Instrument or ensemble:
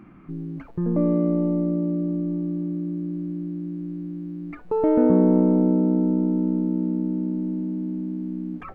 electric guitar